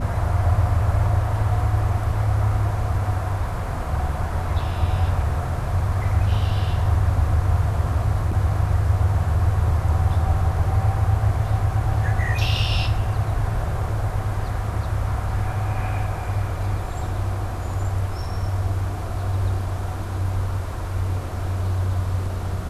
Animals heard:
Red-winged Blackbird